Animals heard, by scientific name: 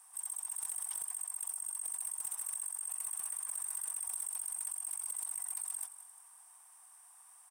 Pseudochorthippus parallelus